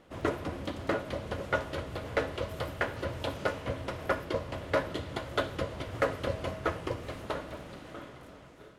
This is a funny "musical" escalator that i had found in Paris, France on a local train station.